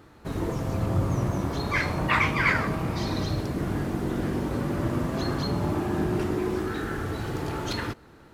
Old sliding metal window lock in the Noirlac Abbey, Bruere Allichamps, France. Lots of natural reverb, delay and acoustics.
Echo, Thalamus-Lab, Noirlac-Abbey, Open-Window, Acoustics, Reverb